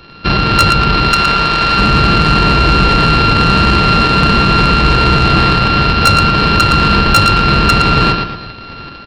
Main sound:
valve